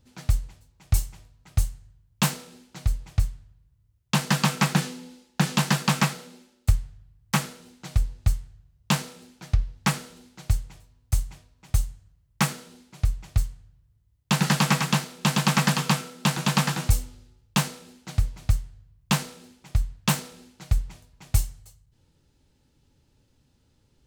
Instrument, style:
drum kit, hiphop